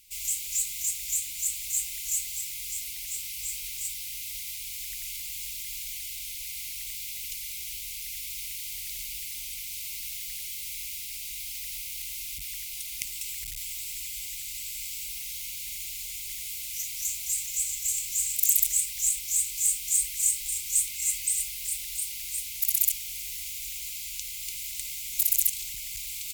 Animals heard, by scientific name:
Pachytrachis gracilis